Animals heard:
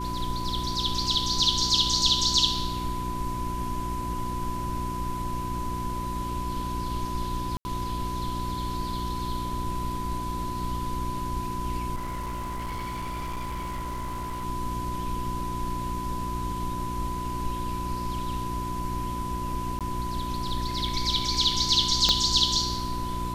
American Robin, Ovenbird